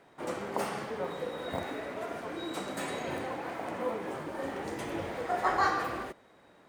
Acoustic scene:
subway station